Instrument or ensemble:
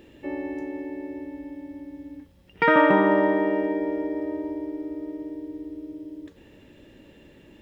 electric guitar